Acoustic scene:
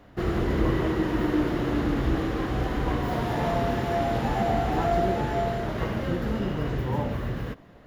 subway station